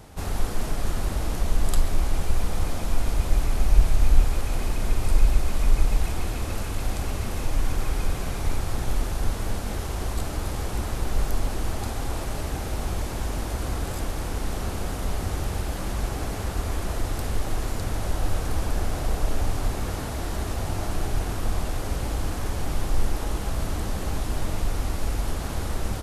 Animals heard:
Northern Flicker